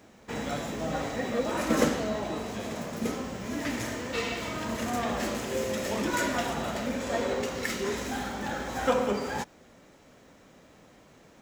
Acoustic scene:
restaurant